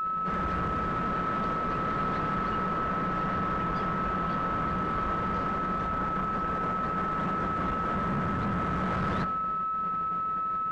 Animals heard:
Hawaii Amakihi